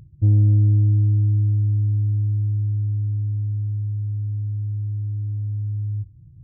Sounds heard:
bass guitar, guitar, plucked string instrument, musical instrument, music